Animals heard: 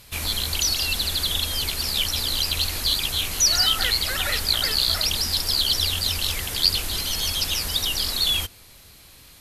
Erckel's Francolin, Eurasian Skylark, Warbling White-eye